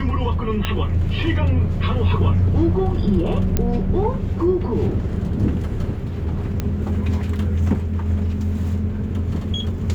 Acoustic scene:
bus